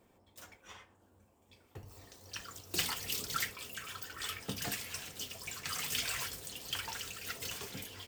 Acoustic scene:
kitchen